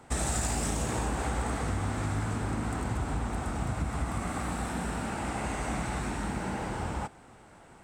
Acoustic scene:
street